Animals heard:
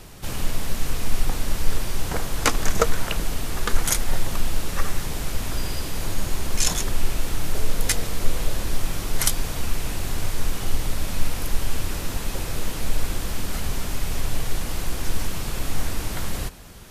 Black-throated Green Warbler